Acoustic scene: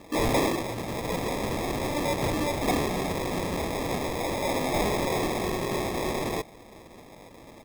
elevator